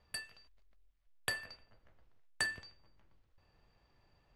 Dropping glass shard 1
Dropping a single glass shard.
Recorded with:
Zoom H4n on 90° XY Stereo setup
Zoom H4n op 120° XY Stereo setup
Octava MK-012 ORTF Stereo setup
The recordings are in this order.